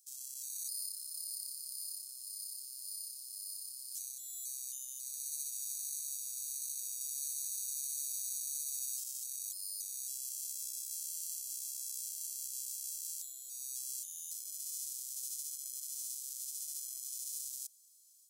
A very digital sounding sequence using vocal filters from a Nord Modular synth.